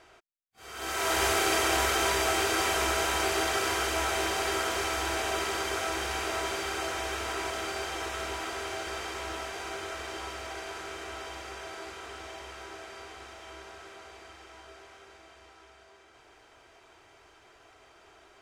Ambient Downfilter, recorded in fl studio, with some instruments.